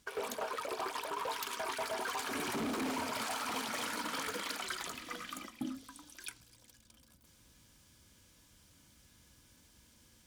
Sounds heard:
toilet flush, gurgling, domestic sounds and home sounds, water